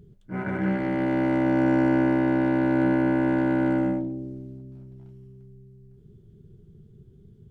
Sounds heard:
bowed string instrument, musical instrument, music